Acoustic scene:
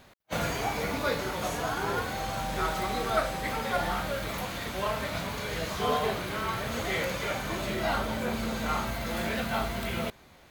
crowded indoor